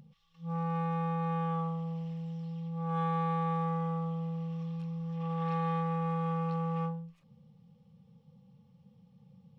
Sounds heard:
wind instrument and woodwind instrument, musical instrument, music